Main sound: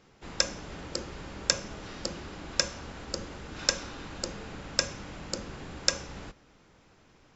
valve